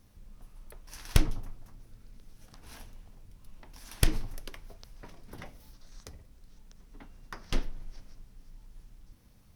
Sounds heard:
door, domestic sounds and home sounds